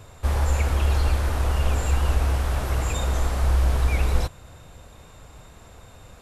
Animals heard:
Song Sparrow, unidentified bird